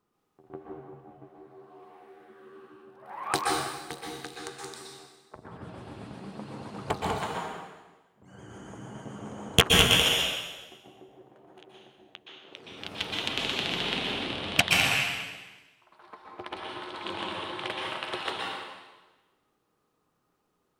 HOSE PVC 03
A marble is rolling true a hose pipe, microphone is placed into the hose pipe.